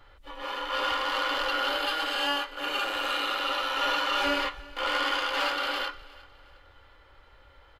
violin distortion 01
A short and abstract violin distortion sound. Recorded with zoom h4n.
Abstract, bow, clean, dist, distortion, erhu, fiddle, Short, string, string-instrument, unprossessed, viola, violin, zoom-h4n